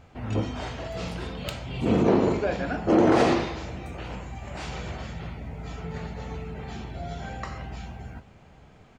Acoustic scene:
restaurant